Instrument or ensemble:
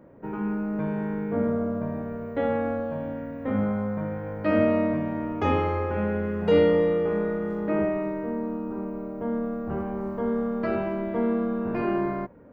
solo piano